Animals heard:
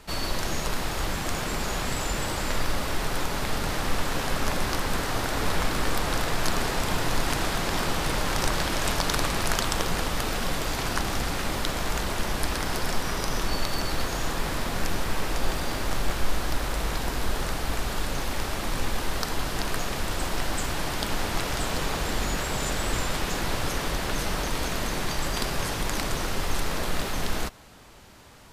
Black-throated Green Warbler, Blackburnian Warbler, Red Squirrel